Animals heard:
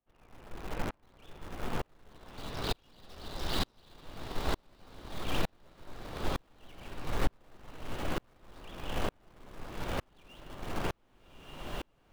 Brown Creeper, Ovenbird, Red-eyed Vireo